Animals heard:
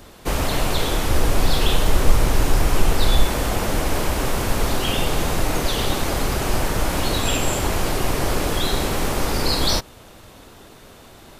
Brown Creeper, Common Yellowthroat, Red-eyed Vireo